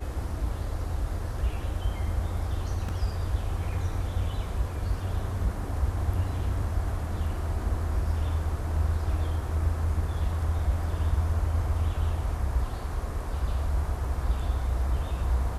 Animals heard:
Red-eyed Vireo, unidentified bird